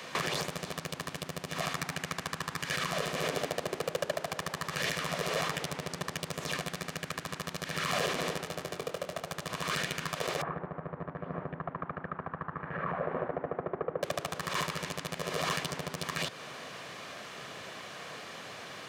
scaryscape motorbrainwashing
a collection of sinister, granular synthesized sounds, designed to be used in a cinematic way.
abrasive, abstract, alien, ambience, ambient, atmosphere, bad, bakground, cinematic, creepy, criminal, dark, drama, drone, effect, electro, engine, experiment, fear, film, filter, future, granular, horror, illbient, industrial, lab, machine, monster, motor